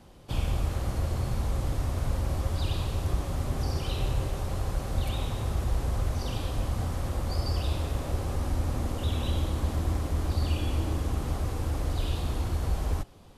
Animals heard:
Red-eyed Vireo